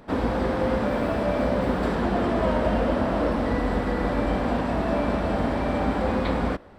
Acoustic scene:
subway station